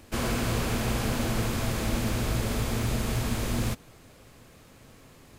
Edited version of one of my office sounds processed with Paul's Extreme Sound Stretch to create a ghostlike effect for horror and scifi (not syfy) purposes.